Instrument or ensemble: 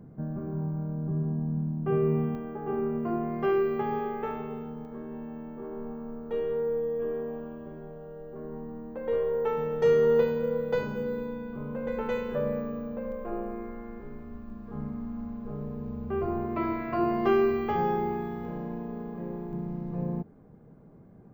solo piano